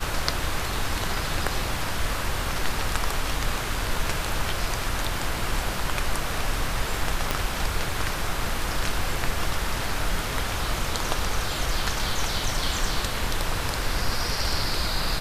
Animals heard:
Ovenbird, Pine Warbler